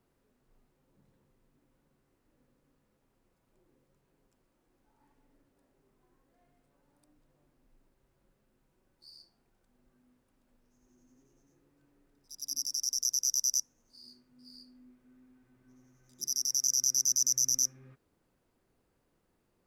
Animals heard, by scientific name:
Svercus palmetorum